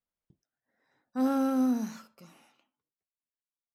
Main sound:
sigh